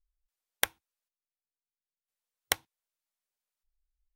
A desk light switch, being switched on and off.